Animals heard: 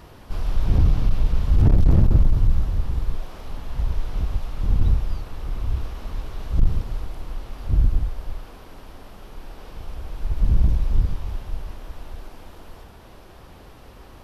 Hawaii Amakihi